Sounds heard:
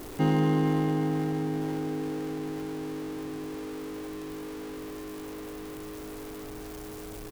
strum, guitar, plucked string instrument, musical instrument, music